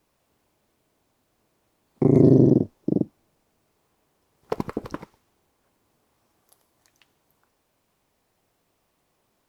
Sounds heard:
dog, domestic animals and pets, animal